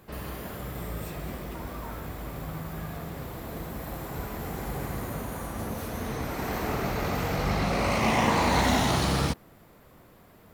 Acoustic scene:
street